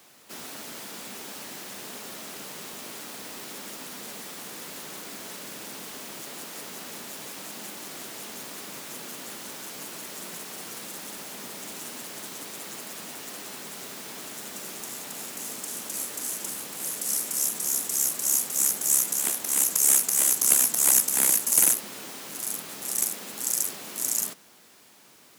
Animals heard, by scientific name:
Chorthippus mollis